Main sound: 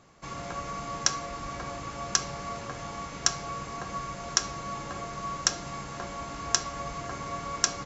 valve